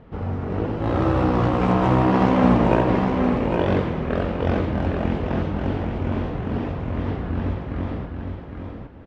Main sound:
motorcycle